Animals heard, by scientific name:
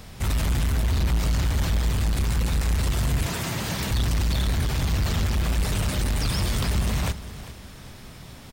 Omocestus viridulus